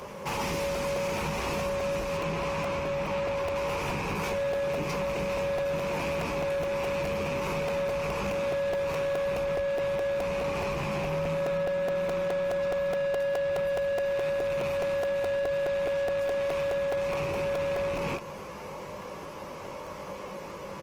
Tornado Sirens - Tulsa
Tornado sirens running on April 28, 2020 in Tulsa, Oklahoma. Recorded while standing under a carport. Started recording at the end of one cycle, some time passes and then multiple tornado sirens in succession begin to blare across the city.
disaster, nature, siren, storm, weather